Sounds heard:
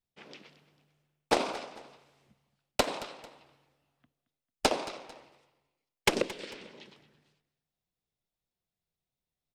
explosion